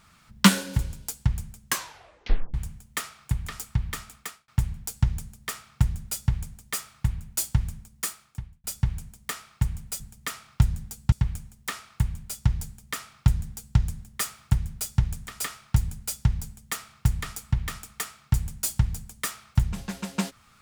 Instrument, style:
drum kit, latin